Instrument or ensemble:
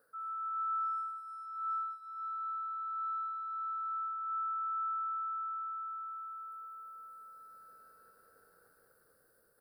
vibraphone